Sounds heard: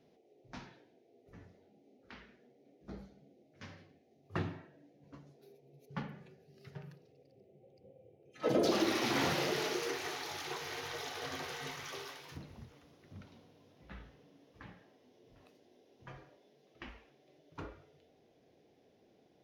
footsteps, toilet flushing